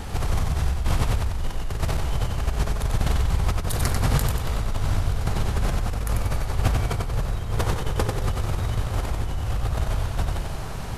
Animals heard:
American Robin, Gray Catbird